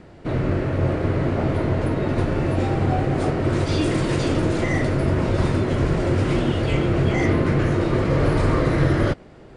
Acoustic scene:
elevator